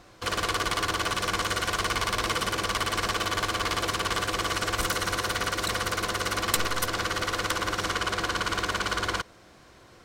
insert of a super 8 tape into a eumig 610 projector. Start and complete run until the end of the tape.
8, 610d, spinning, projector, tape, eumig, super, reel